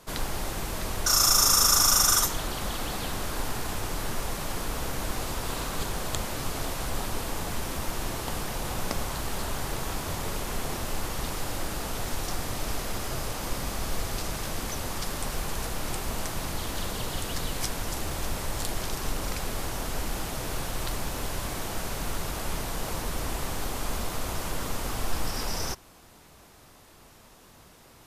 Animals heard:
Northern Parula, Northern Waterthrush, Red Squirrel